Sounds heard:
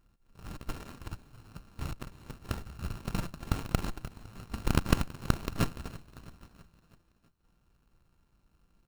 scissors, domestic sounds and home sounds